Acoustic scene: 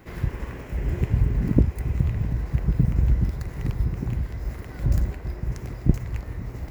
residential area